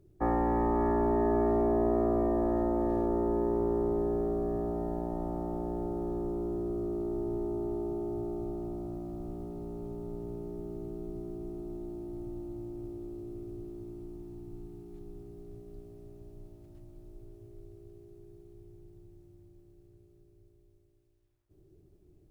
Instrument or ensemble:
grand piano